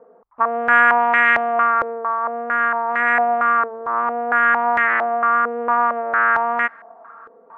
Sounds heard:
trumpet, brass instrument, musical instrument, music